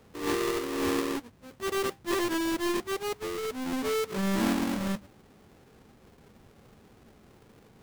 road gypsies accordion
Two gypsies playing their accordions on the street after my request. Recorded with a Tascam HD-P2 and a AKG SE-300B mic (capsule CK91).